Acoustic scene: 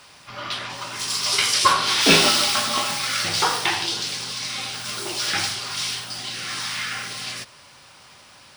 restroom